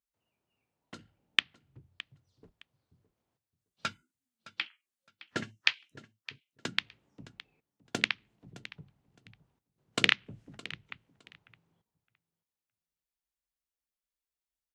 Pool Table hit ball with Pool cue and ball roll hits balls
Many different ways the balls hit each other and rolls
OWI, Table, Pool